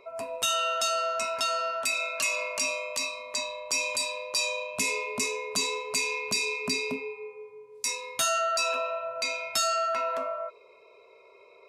recorded with zoom H2, ready an sliced for morphagene